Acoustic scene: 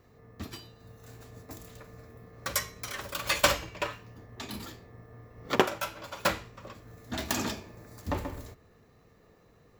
kitchen